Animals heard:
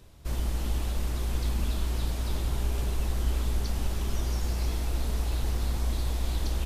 Chestnut-sided Warbler, Ovenbird, Red-eyed Vireo